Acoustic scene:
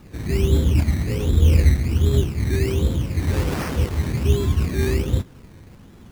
park